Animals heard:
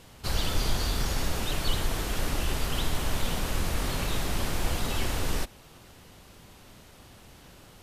Indigo Bunting, Red-eyed Vireo